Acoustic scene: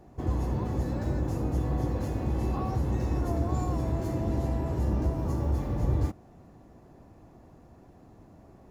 car